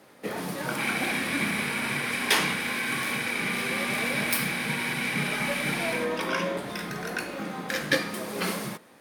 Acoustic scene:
cafe